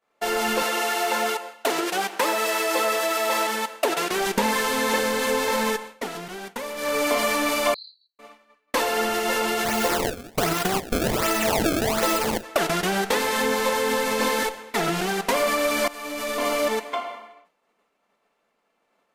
Strings n Synths melody.
suspenseful, theater, and dramatic sample melody that would be a good sound for any project.
lead, melody, Strings, Violin